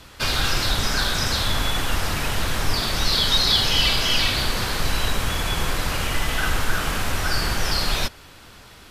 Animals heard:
American Crow, Black-capped Chickadee, Louisiana Waterthrush, Ovenbird, Veery